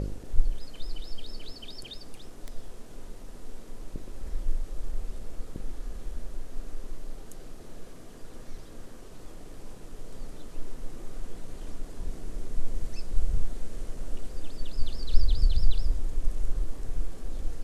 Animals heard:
Hawaii Amakihi